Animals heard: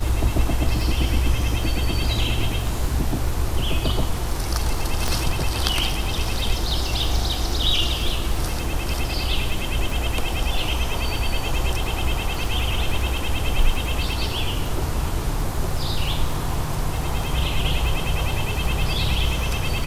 Black-throated Green Warbler, Broad-winged Hawk, Ovenbird, Red-breasted Nuthatch, Red-eyed Vireo, Yellow-bellied Sapsucker